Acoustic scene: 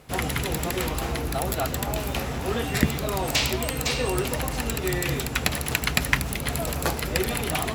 crowded indoor